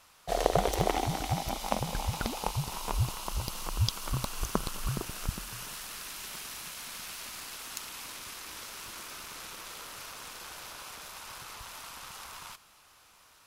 Close-up recording of the bottle-top pop and decanting of a bottle of Hollows and Fentimans Ginger Beer into a tall glass. Recorded with a Sony PCM-D50 using built-in stereo microphones.
drink, opener, glug, field-recording, cider, glass, beer